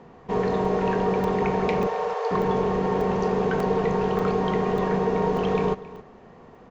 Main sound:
pump